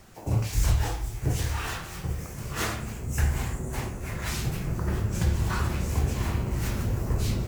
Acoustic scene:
elevator